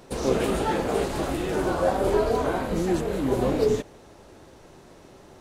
pub Vegas2
Atmosphere in the beer restaurant "Vegas" in the Omsk, West Siberia, Russia.
People drink and chatting and having fun, clinking glasses, dishes...
In the middle - clatter of plates and then ringing forks.
Recorded: 2012-11-16.
AB-stereo